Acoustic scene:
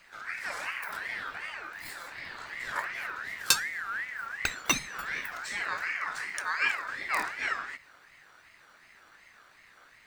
restaurant